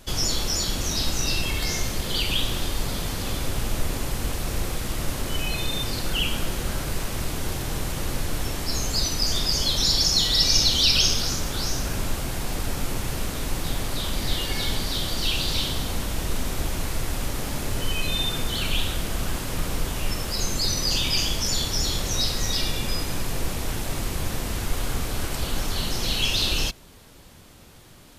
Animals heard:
Common Yellowthroat, Indigo Bunting, Ovenbird, Red-eyed Vireo, Wood Thrush